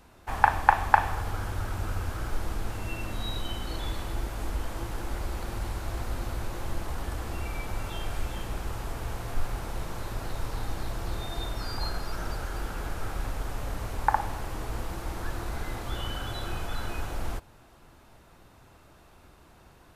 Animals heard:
American Crow, Hermit Thrush, Ovenbird, Yellow-bellied Sapsucker